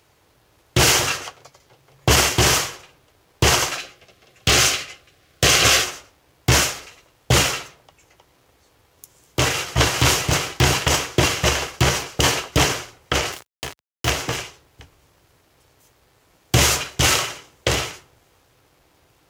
Raw recording of aluminum cans being thrown at a tin heating duct. Mostly high-band sounds. Some occasional banging on a plastic bucket for bass.
crash, collapse, steel, can, 252basics, bang, fall